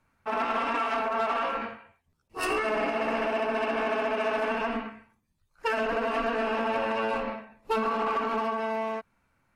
grazer call
A trumpeting roar-like sound I made by dragging a heavy metal chair across a cement floor. Edited in Audacity.